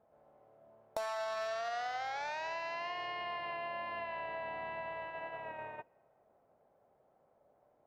GeoShred Drone and Sitar
Playing with the GeoShred app from moForte using the “Sitar+Sympathetic Drones” patch.
drone, GeoShred, sitar